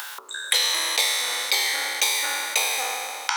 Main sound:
cough